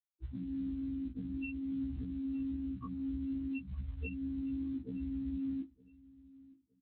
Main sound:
slide rail